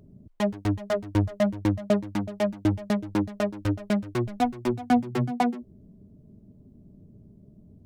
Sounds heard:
bass drum, drum, percussion, musical instrument, music